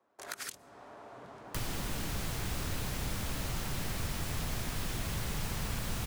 parking meter ticket coming out of machine
meter, parking, ticket